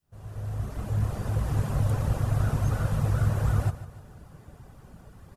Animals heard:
American Crow